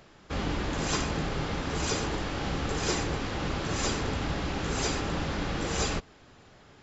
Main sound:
slide rail